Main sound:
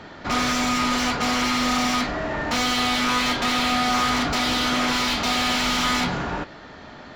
slide rail